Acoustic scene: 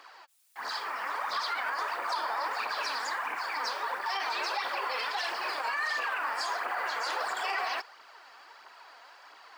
park